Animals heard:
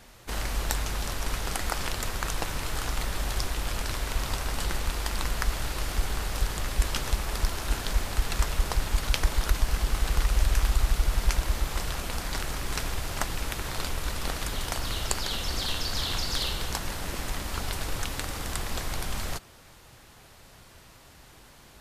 Ovenbird